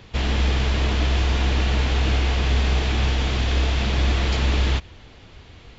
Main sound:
fan